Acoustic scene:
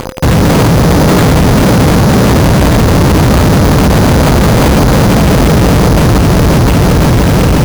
subway